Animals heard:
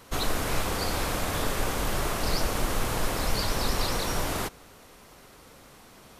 Dusky Flycatcher, Fox Sparrow, MacGillivray's Warbler